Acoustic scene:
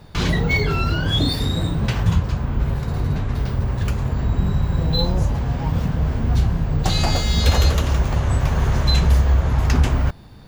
bus